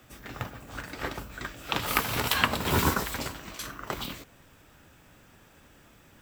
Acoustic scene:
kitchen